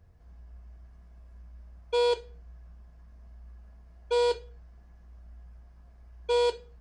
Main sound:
beep or bleep